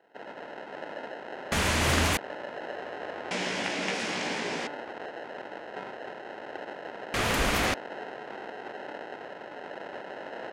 city square calm quiet city tone and occasional cars pass child voice distant ambulance Marseille, France MS
calm, city, France, Marseille, quiet, square, tone